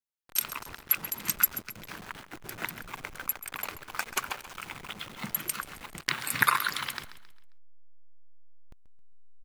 Chewing Dog Eats Crunchy Crackers
Recorded on a small Olympus device, set next to an open sleeve of stale saltines. You can hear her in the plastic packaging grabbing mouthfuls and chewing the crackers all up. She dips into the sleeve of crackers 3 or 4 times in this recording and smacks her chops after eating it all. Sorry about her collar chiming as dog's tags tend to, I just had to record that big mouthed crunch
I've removed the loud plastic rustling sounds, to focus more on the crunching sounds as she munches on snack crackers. Great for dog food or puppy chow commercials or for a film of a beast eating at charred crispy remains.
tooth, come, Lab, kibble, teeth, chew, mouth, snack, bite, biting, Whippet, dog, food, Comer, cracker, yum, bowl, pero, masticate, nosh, crunch, eating, retriever, eat, munch